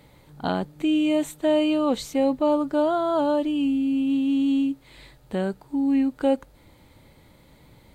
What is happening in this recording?
Mama`s songs